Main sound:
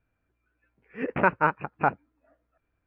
laughter